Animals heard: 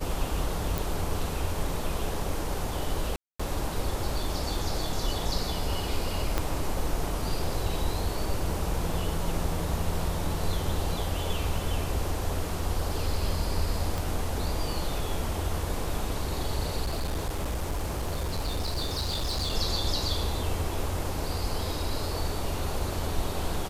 Eastern Wood pewee, Ovenbird, Pine Warbler, Red-eyed Vireo, Veery